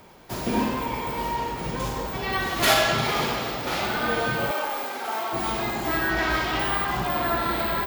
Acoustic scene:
cafe